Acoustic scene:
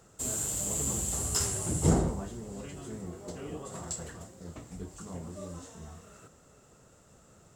subway